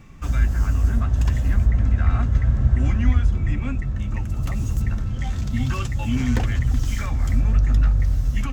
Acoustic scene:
car